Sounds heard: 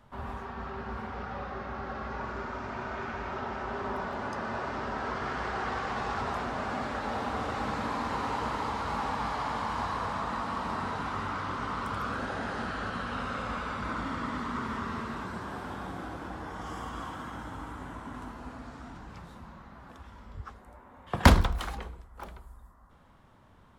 window open close